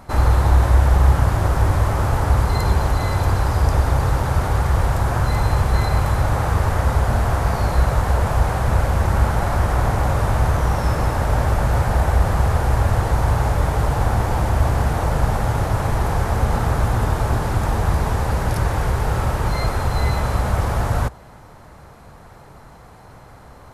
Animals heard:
Blue Jay